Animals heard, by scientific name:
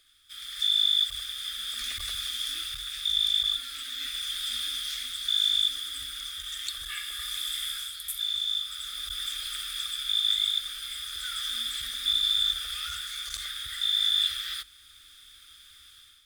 Oecanthus pellucens